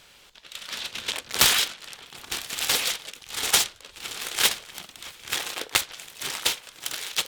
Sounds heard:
tearing